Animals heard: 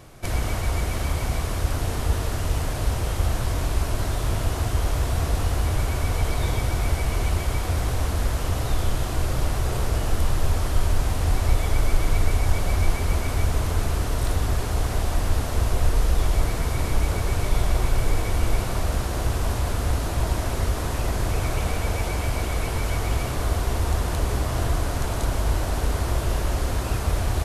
White-breasted Nuthatch